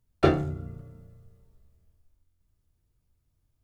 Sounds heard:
piano, keyboard (musical), musical instrument, music